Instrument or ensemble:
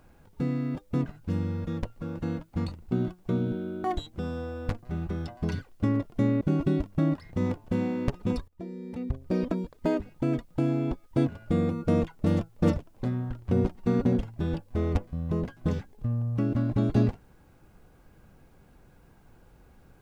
acoustic guitar